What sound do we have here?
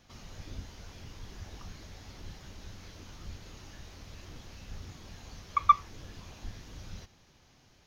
Toad Distress
It was raining and I caught this toad. I figure he didn't like being handled, and was making that noise because he was upset.
distress, toad